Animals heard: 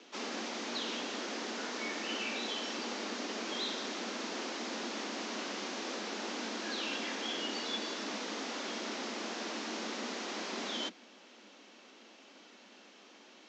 Blue-headed Vireo, Swainson's Thrush